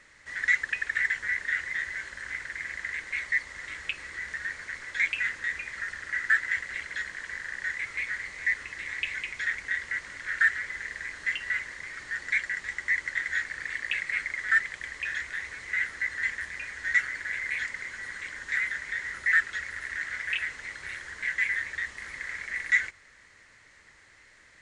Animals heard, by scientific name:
Boana bischoffi, Sphaenorhynchus surdus